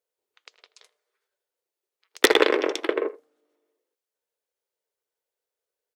Rolling dices.
{"fr":"Dés 4","desc":"Lancer de dés.","tags":"de des lancer jouer jeu"}
dice, dumping, game, roll, rolling, rolls